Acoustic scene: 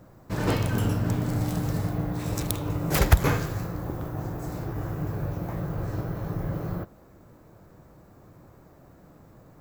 elevator